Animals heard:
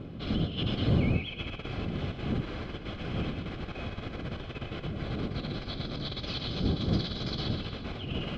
Ovenbird, Red-eyed Vireo, Scarlet Tanager